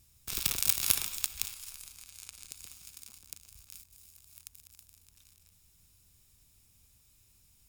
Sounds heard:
crackle